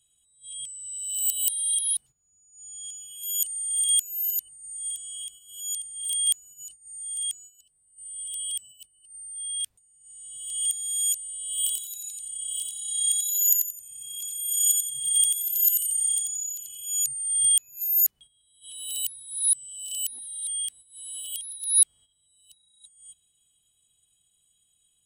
Metal Windchime (Plain) - A MakeNoise Morphagene Reel
A plain recording of a high-pitched, metal windchime. The reel is divided into two, long halves: one with the sound playing forwards and one with it playing in reverse. This means I can easily switch from forward to reverse without tuning issues, simply by applying CV to the Morphagene's 'Slide' control.
chime, spell, morphagene, wind-chime, mgreel, chiming, reel, windchime, sparkly, ring, jingle, ringing, sparkle, makenoise, tinkle, ting, bell, tinkling, clang, ping, metallic, chimes, ding